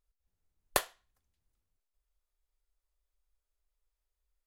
Foley high five
Panska, CZ, Czech